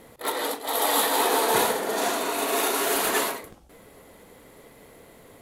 Old curtains being moved on metal curtain rail - one, long slide
The sound of curtains on a metal curtain rail being moved, creating a loud and slightly-jarring scratching noise.
Similar sounds available in the Curtains pack.
Recorded with a Zoom iQ7.